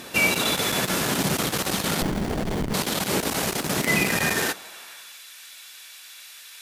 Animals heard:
Ovenbird, Wood Thrush